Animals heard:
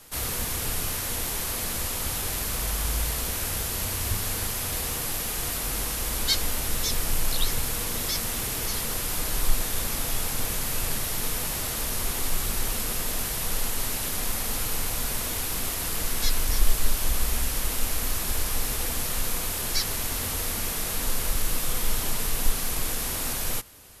Eurasian Skylark, Hawaii Amakihi